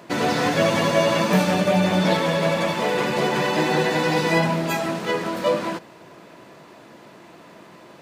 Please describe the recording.
string quartet playing in the streets of Paris